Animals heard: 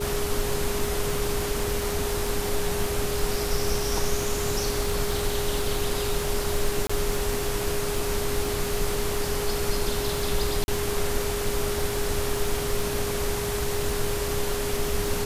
Northern Parula, Northern Waterthrush